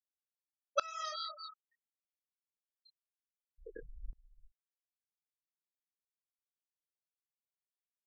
Horn for bikes
bicycle, bike-horn, horn